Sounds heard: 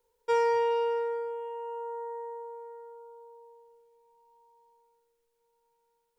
keyboard (musical), musical instrument, music